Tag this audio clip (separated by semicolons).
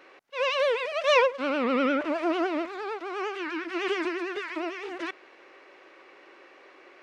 ambience; artificial; aspma-14-results; audio-signal-processing; digital; hps-transformation; mosquito; sms-tools; soundeffect; stochastic